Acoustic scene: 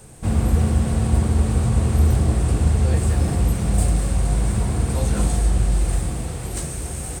bus